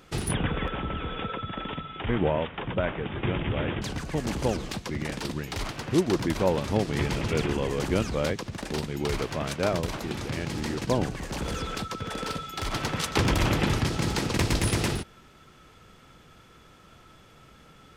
Homey with Gunfire
This is Homey and his phone at the gunfight with gunfire from alienbomb and telephone sounds from petaj.
ringtone, phone, voice-over, voice, male